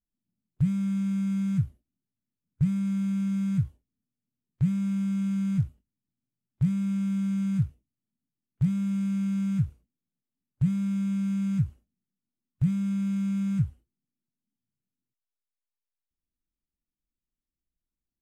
Here's a quick noise removed sample of an HTC Thunderbolt Vibrating while placed on a blanket.